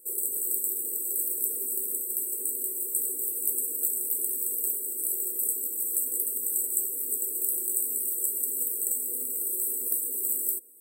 Shower sound recording
bath, drip, drizzle, deluge, bathroom, downpour, water-falling, running, faucet, shower-sound, shower, water